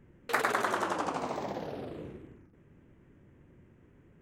Time's up 03
This sound is created from aplause recorded by IC recorder and apply Delay in Audacity:
Delay tipe: Bouncing ball
Delay level per echo: 1,25 dB
Delay time: 0,100
Pitch change effect: pitch/tempo
Pitch change per echo: -1,0%
Number of echoes: 30